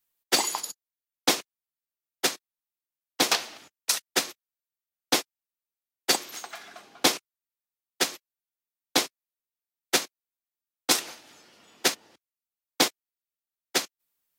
Loop at 125 beats per minute of electronic samples that can be used as snare drum. Each sound in the pattern is slightly different from the others.